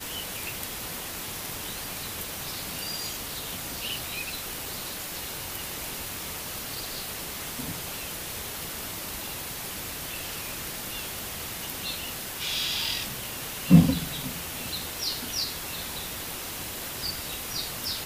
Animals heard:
Ring-necked Dove